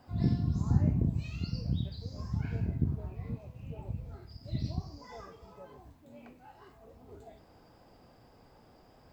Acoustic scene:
park